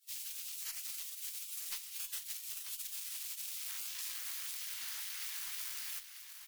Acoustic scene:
bus